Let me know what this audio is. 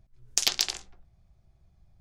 Just some rocks falling